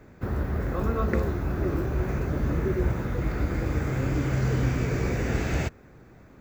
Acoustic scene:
residential area